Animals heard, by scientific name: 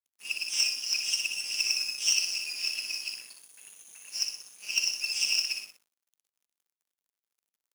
Dendropsophus minutus, Dendropsophus nanus, Leptodactylus podicipinus